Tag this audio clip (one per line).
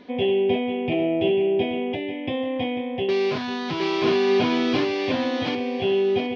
guitar
amplifier
gated
effect
amp
electric-guitar
gate